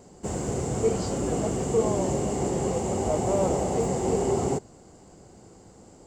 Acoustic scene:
subway